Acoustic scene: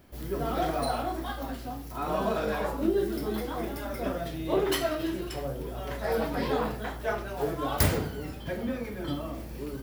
crowded indoor